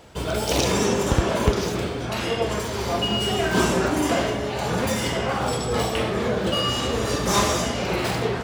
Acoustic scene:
restaurant